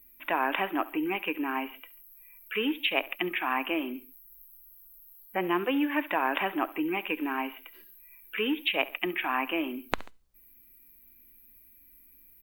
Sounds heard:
telephone, alarm